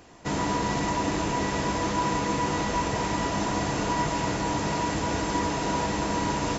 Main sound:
fan